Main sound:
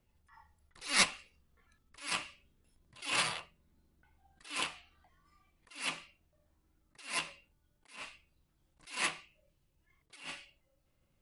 bicycle